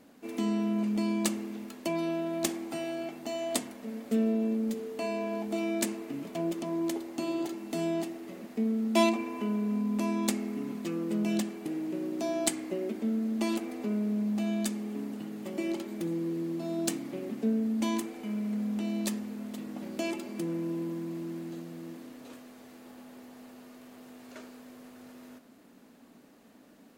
Uneek guitar experiments created by Andrew Thackray